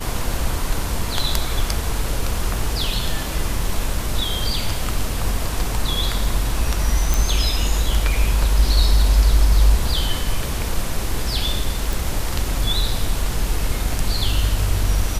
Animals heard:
Black-throated Green Warbler, Blue-headed Vireo, Ovenbird